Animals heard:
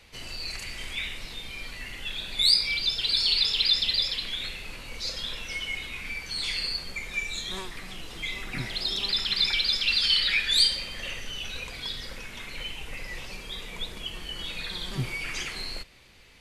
Apapane, Hawaii Amakihi, Iiwi, Omao